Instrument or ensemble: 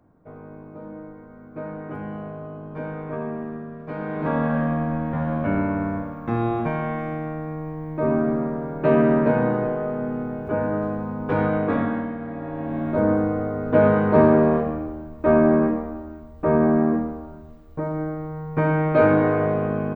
solo piano